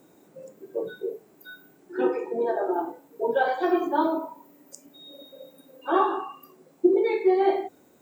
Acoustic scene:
subway station